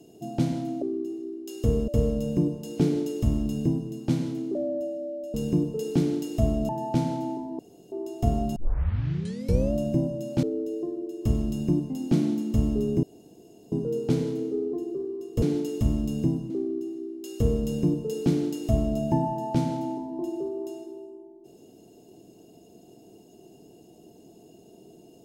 A simple slow melody
hut, ice, loop, sad, tune, village, winter